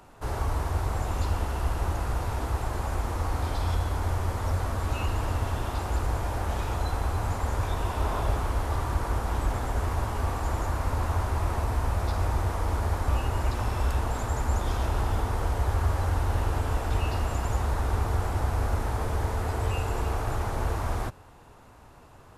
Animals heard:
Black-capped Chickadee, Common Grackle